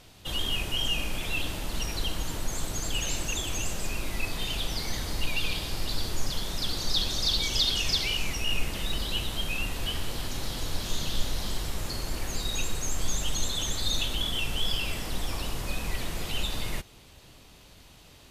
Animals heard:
Black-and-white Warbler, Ovenbird, Red-eyed Vireo, Rose-breasted Grosbeak, Veery